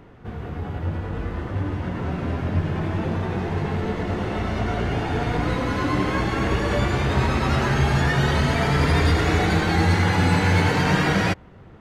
Here's a scary horror violin build-up I made for any of your horror activities!
This sound was made with the mick_gordon_string_efx.sf2 soundfont.